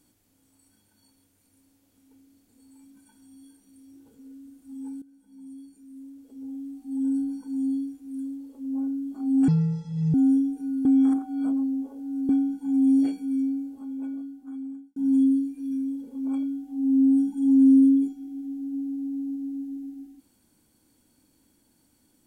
Tibetan bowl rubbing rim
Unusual sustained ringing reached by rubbing the Tibetan bowl rim.
bowl, field-recording